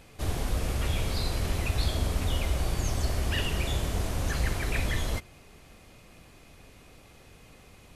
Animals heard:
American Robin, Gray Catbird